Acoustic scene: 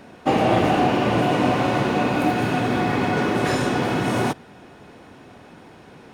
subway station